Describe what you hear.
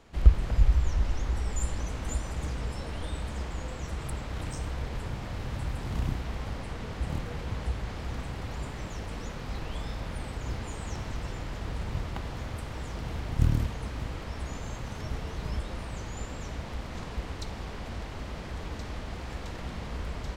Hummingbirds Peru STE3
Stereo recording of hummingbirds feeding and fighting in the Peruvian Andes, in a forest, while raining. A strong river is running in the background.
Peru, forest, Stereo, birds, nature, Hummingbirds, Field-Recording, rain